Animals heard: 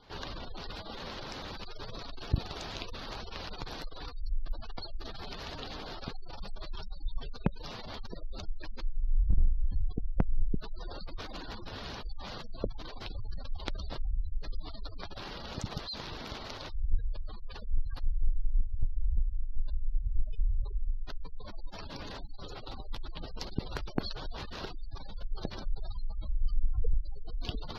Hawaii Amakihi